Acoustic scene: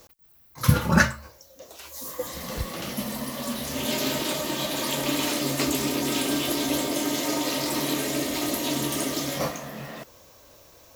restroom